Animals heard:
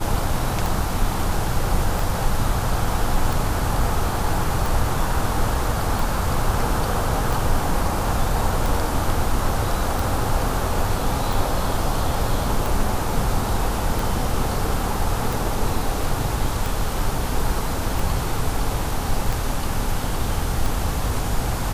Ovenbird